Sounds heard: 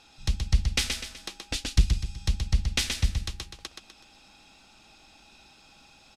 drum, drum kit, percussion, musical instrument, music